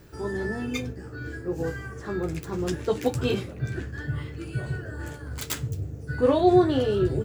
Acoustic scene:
cafe